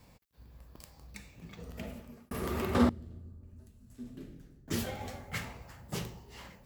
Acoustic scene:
elevator